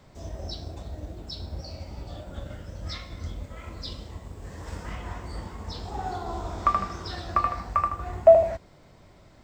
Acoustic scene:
residential area